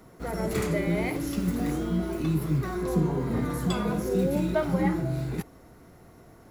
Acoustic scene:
restaurant